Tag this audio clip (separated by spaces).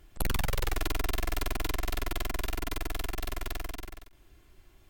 haptic synth